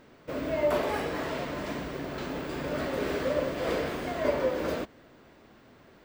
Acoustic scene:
restaurant